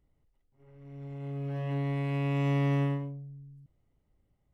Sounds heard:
bowed string instrument, musical instrument, music